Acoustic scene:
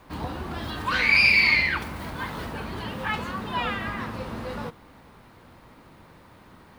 park